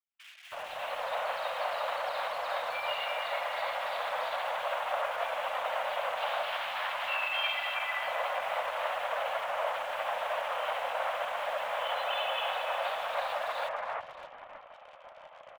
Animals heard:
Ovenbird, Wood Thrush